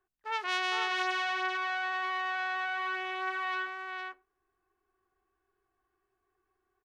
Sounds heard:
trumpet, brass instrument, musical instrument, music